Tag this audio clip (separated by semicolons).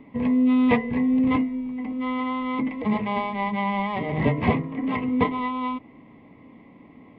guitar; lo-fi; prepared-guitar